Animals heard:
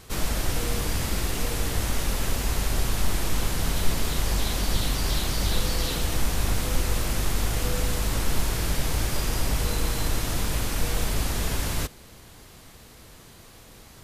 Black-throated Green Warbler, Mourning Dove, Ovenbird